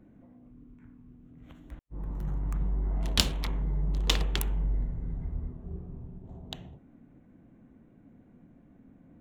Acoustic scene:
elevator